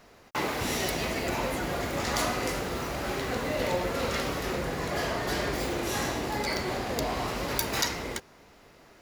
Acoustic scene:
restaurant